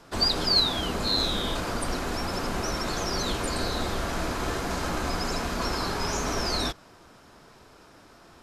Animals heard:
Rufous-collared Sparrow